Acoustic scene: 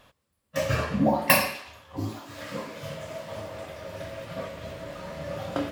restroom